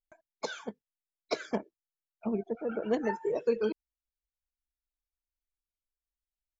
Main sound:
cough